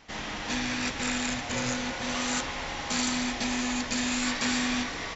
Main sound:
slide rail